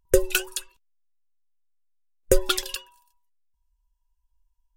Metal water bottle - hit with finger
Hitting a metal water bottle with my index finger.
Recorded with a RØDE NT3.